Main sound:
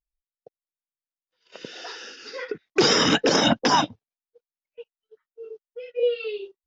cough